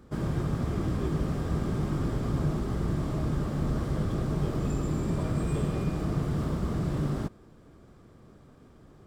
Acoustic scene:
subway